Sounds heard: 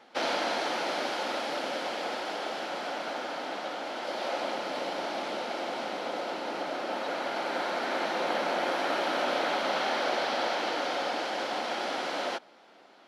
waves and surf, ocean, water